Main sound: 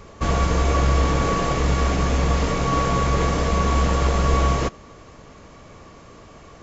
fan